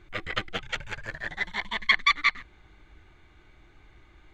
happy.monkey.09
friction, instrument, wood, daxophone, idiophone